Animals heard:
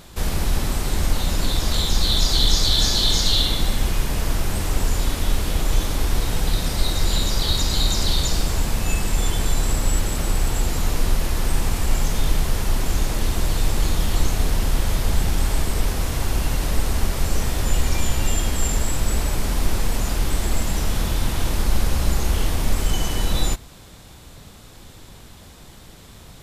Black-capped Chickadee, Golden-crowned Kinglet, Hermit Thrush, Ovenbird